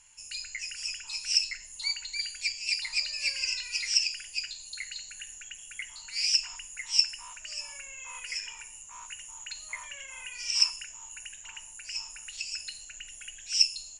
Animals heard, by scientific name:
Dendropsophus minutus, Dendropsophus nanus, Leptodactylus podicipinus, Physalaemus albonotatus, Pithecopus azureus, Scinax fuscovarius